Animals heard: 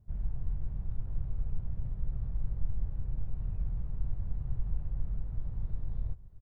Chestnut-sided Warbler, Ovenbird